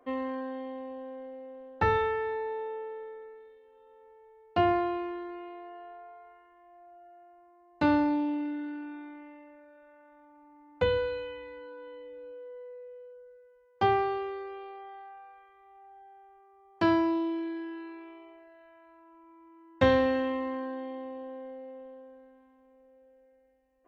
C MAJOR IONIAN IN STACKED 3RDS